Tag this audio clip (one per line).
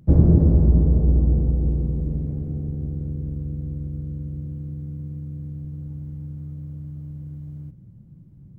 thrill
moment
stinger
terror
surprise
drama
scary
terrifying
bum-bum
sting
horror
spooky
sinister
dun-dun
nightmare
creepy
suspense
scare
shock